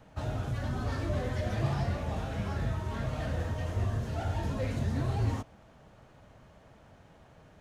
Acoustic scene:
restaurant